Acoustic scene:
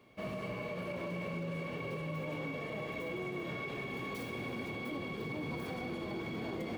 subway station